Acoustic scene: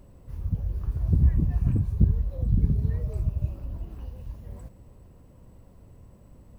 park